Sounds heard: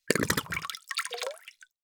gurgling, water